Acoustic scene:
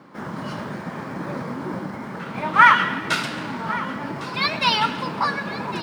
park